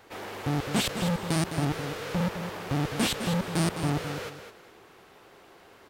Elek Perc Loop 003 Var8
A synth percussion loop straight from the Mute Synth 2.
Slight tweaks to knobs produced a new variant.
REcorded straight into the laptop mic input.
No effects or post-processing. Simply cut and trimmed in Audacity.